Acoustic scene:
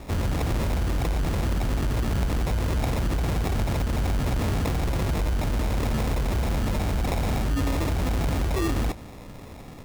residential area